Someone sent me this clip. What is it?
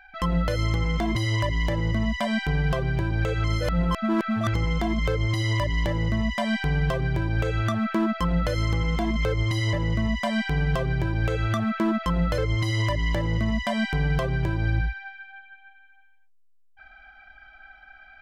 Tisserand-80thAsianDramatic
loop, movie, instrumental, ambience, jingle